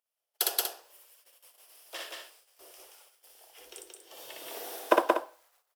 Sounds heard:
footsteps, light switch, wardrobe drawer open close